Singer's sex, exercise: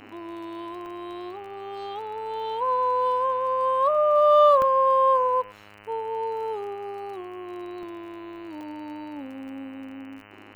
female, scales